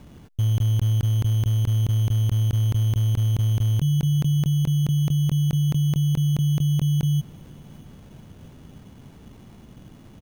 A plucked string synth timbre which sounds like a bass drum and synth bass playing together arranged in the most simple of patterns. This was made with CSound, using its 'pluck' opcode.